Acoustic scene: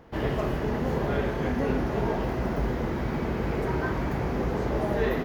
subway station